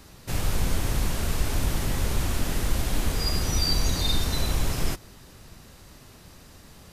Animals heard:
Hermit Thrush, Winter Wren